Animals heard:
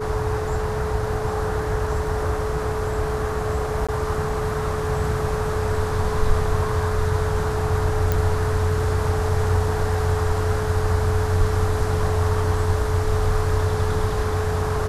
Swamp Sparrow, unidentified bird